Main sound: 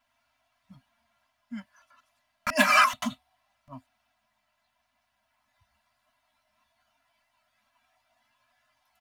sneeze